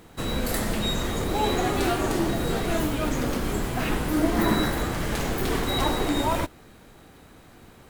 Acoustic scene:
subway station